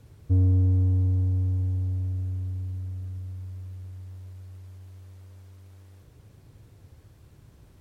My Wurlitzer 200a Sampled thru a Lundal Transformer and a real Tube Preamp. The Piano is in good condition and not bad tuned (You still can retune 3 or 4 Samples a little bit).I Sampled the Piano so that use it live on my Korg Microsampler (so I also made a "msmpl_bank")
200a, electric, e-piano, wurlitzer